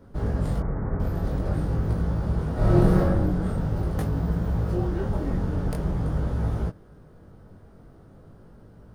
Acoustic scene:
bus